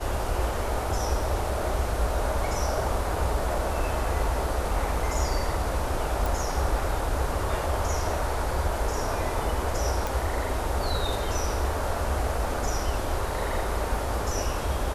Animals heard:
Eastern Kingbird, Red-winged Blackbird, Wood Thrush